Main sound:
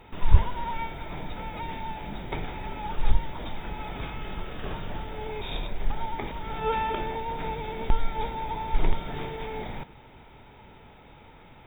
mosquito